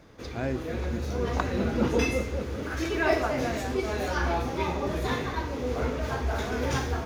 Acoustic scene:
restaurant